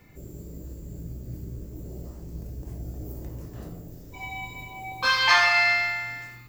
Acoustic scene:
elevator